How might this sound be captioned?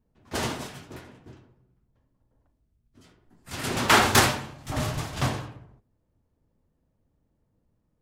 Metal,Rattle,Ambient
A great layer! With a bit of processing this file can satisfy any number of rattle-layer needs.
I also always love to hear about how it was used!